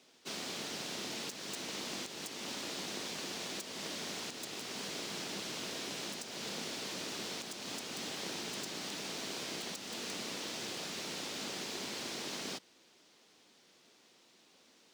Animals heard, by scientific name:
Gomphocerippus rufus